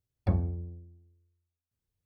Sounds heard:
bowed string instrument, musical instrument, music